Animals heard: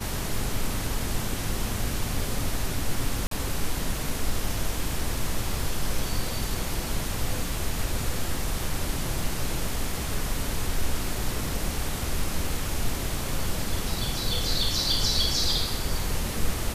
Black-throated Green Warbler, Ovenbird